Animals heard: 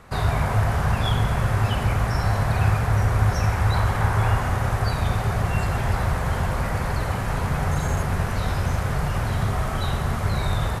Gray Catbird, Red-winged Blackbird